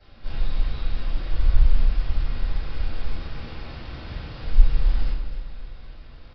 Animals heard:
Mountain Chickadee